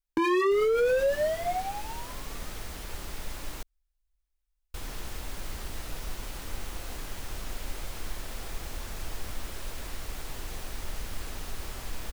A bouncy sound.
rising, bloop, bounce, bleep, boing